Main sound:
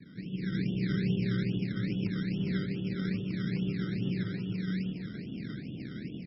valve